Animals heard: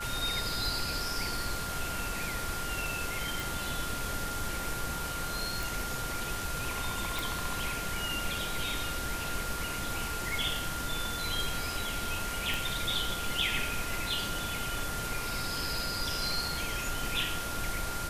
Hermit Thrush, Orange-crowned Warbler